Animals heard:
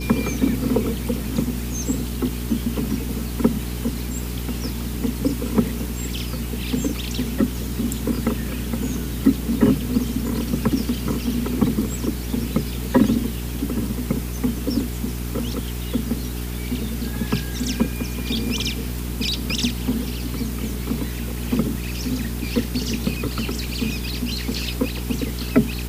White-browed Sparrow-Weaver